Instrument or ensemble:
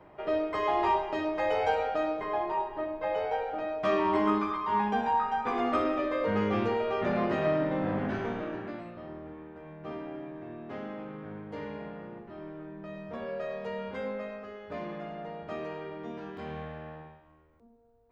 solo piano